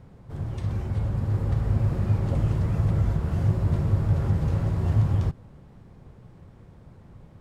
Room Ambience in Farm or forest like jungle house
7 line mixed with 30 Bond EQ + Multiband Compressor + Saturn and Pro R Reverb
3 line rec :
Record: blue spark microphone + steinberg UR22 and Zoom H5